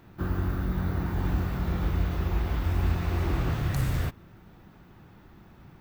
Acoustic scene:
residential area